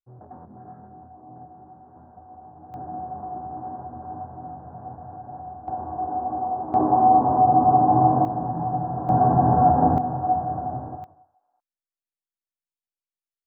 Solar startup (338268 Erokia's 'Playstation Style Power On Sound Effect')
Solar boot up.
A resampling of Erokia's 'Playstation Style Power On Sound Effect'. The sample was transposed an octave up and processed with a lowpass filter and a bell eq boost to the mid frequencies.
solar-system, star, wide, digital, electric, sound-effect, system, deep, startup, sounddesign, effect, sound-design, start-fx, sun, soundeffect, future, sfx, erokia, sci-fi, sound, space, abstract, starsystem, device-power-on-sound-1, solar-startup, star-system, fx, solar, phrase-FX